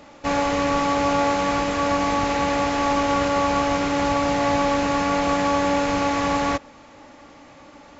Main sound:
fan